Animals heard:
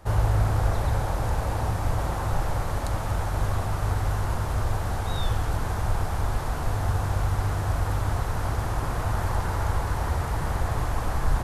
Blue Jay